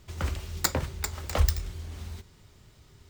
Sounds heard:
footsteps